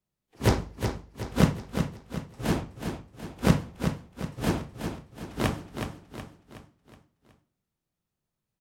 WHOOSH (multiple)
Need an airy, whoosh-y sound? No? Well, here these are, anyway.